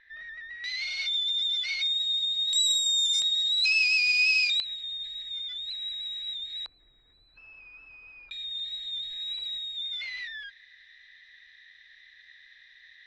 kettle short
My tea kettle's crescendo. Noise removed (I think)
Recorded with AT2020 USB directly to Audacity
boiling, bubbling, hot, kettle, steam, stove, water, whistle